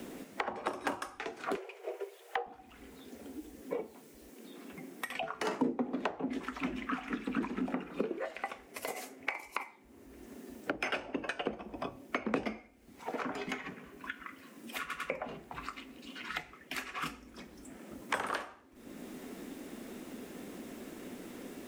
Doing dishes
Doing the dishes.
Recorded with a Sennheiser MKE 600 shotgun mic, an Mbox II and Macbook.